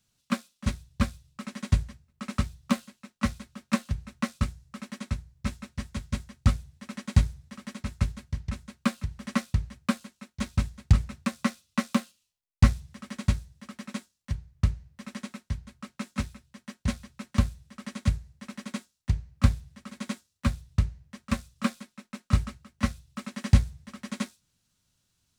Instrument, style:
drum kit, jazz